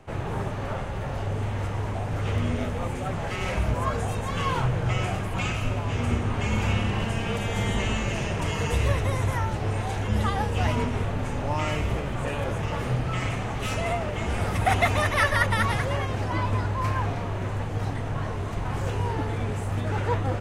The chatter of the crowd and the announcer's voice at a minor league baseball game in Lancaster, PA, USA.
During this segment an inning ends and some between-inning entertainment occurs- "big-glove" boxing. It's a couple of kids with enormous boxing gloves fighting for about one minute.
You can hear two girls chatting about the ball club mascot, "Cylo", who clowns around with the audience.
As for the actual game, there may be the sound of a hit ball early in the recording.
ambience, ambient, baseball, field-recording, league, minor, stands